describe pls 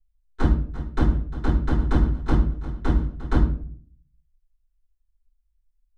Experimental Kick Loops (21)
A collection of low end bass kick loops perfect for techno,experimental and rhythmic electronic music. Loop audio files.